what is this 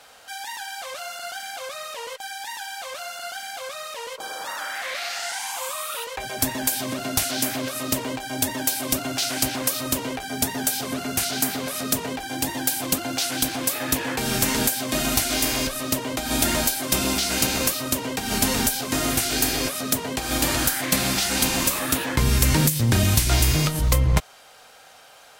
Synth/bass Short or Intro
I created this "happy" sort of synth intro again, with Garageband. The initial idea I had for the song was something that had to do with ice and crystals, which you can kinda get out of the tone.
Enjoy!